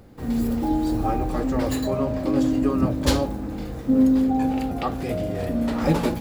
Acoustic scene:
restaurant